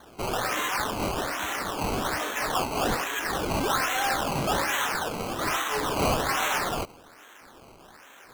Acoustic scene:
restaurant